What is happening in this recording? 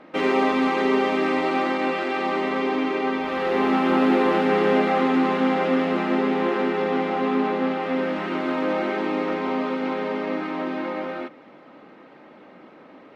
Ambient Loops IV OUTRO Strings
These are Strings from the Roland Integra7.